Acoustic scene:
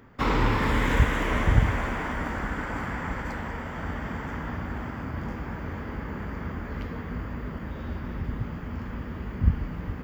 street